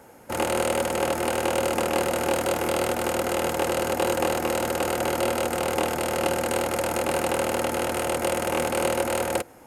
Tape Recorder loop
This sounds were recorded using a Zoom H1 and a Rode Videomic, which were recording the mechanics of an old tape recorder.